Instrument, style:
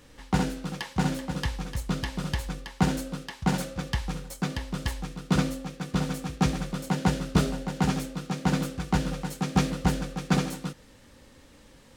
drum kit, latin